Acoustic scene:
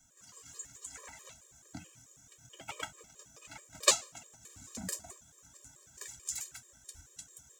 kitchen